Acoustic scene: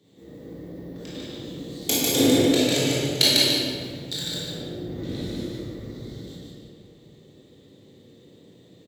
car